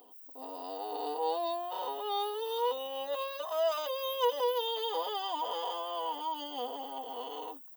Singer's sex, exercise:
female, scales